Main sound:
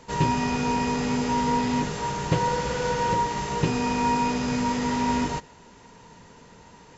slide rail